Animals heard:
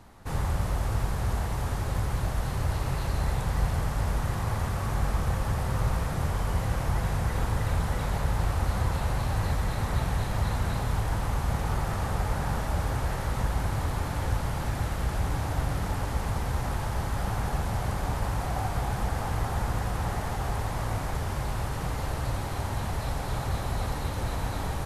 Northern Cardinal